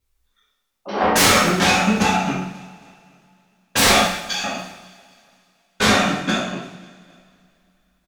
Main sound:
cough